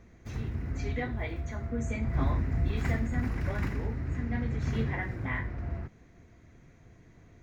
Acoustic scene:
bus